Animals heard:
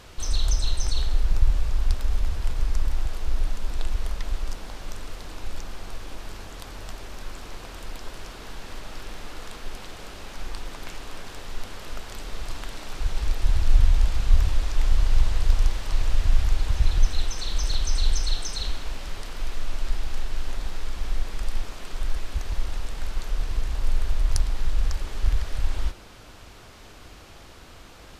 Ovenbird